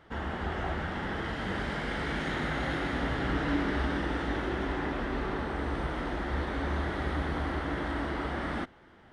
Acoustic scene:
street